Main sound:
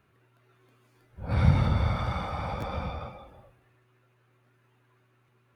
sigh